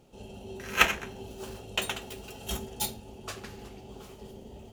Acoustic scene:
kitchen